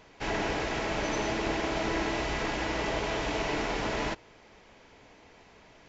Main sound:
fan